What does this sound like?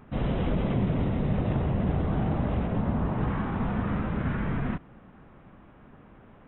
Nuculear Bomb sequence
Bomb, Explosion, Nuclear